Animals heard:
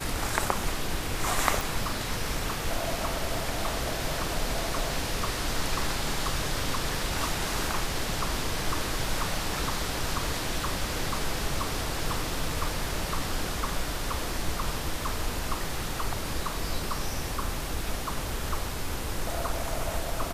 Black-throated Blue Warbler, Eastern Chipmunk, Yellow-bellied Sapsucker